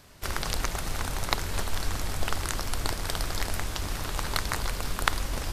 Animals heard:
Yellow-rumped Warbler